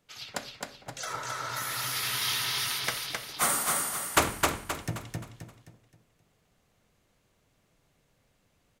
Using a soda stream to fizz up a bottle of water. File conaind a gas hiss and some clunks as the bottle is put in and removed.